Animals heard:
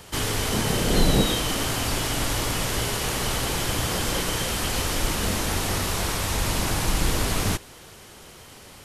Gray Hawk